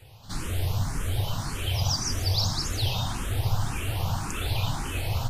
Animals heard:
American Robin, Chestnut-sided Warbler